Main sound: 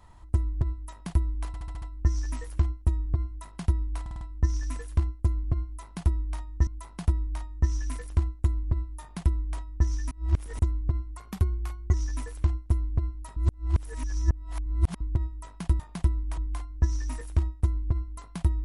cowbell